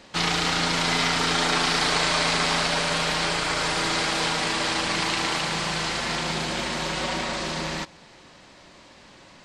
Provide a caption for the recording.
police chopper car
Police helicopter and a dozen cop cars, including a K-9 unit searching the hood, recorded with DS-40 and edited in Wavosaur. Walking out to the car while chopper circles overhead.